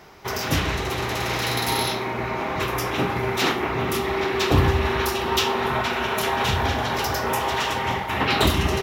Higher pitched mechanical hum. Captured by recording an electric garage door in operation. Can be used in a factory or industrial environment as a sound effect or ambient noise.